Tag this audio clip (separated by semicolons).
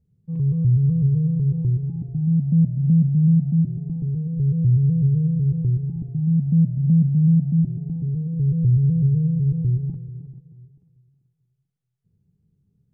ambience; atmosphere; city; dark; electronic; music; processed; pulse; rhythmic; sci-fi; space; synth